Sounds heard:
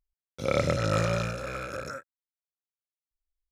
burping and eructation